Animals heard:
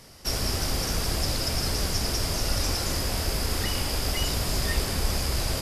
Eastern Kingbird, Yellow-bellied Sapsucker